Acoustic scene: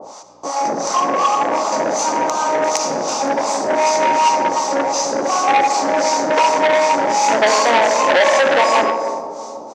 restaurant